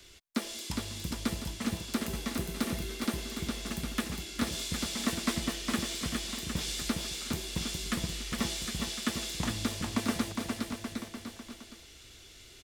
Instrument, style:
drum kit, rock